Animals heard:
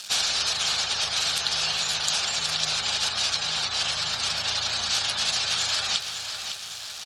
Black-capped Chickadee